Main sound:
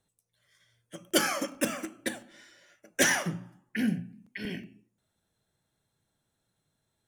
throat clearing